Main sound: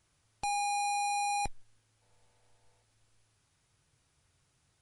beep or bleep